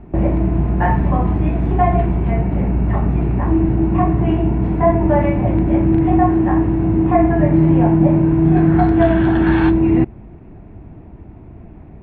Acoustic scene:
subway